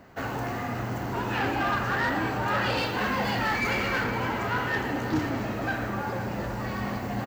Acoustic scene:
park